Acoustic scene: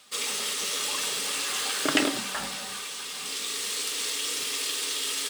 restroom